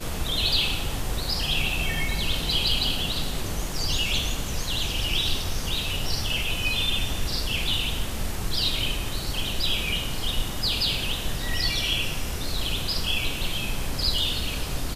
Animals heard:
Black-and-white Warbler, Black-throated Blue Warbler, Red-eyed Vireo, Wood Thrush